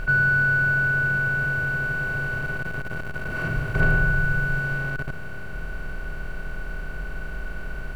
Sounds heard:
keyboard (musical), musical instrument, music